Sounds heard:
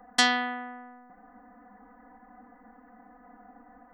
guitar, plucked string instrument, musical instrument, music